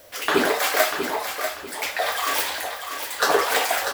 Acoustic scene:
restroom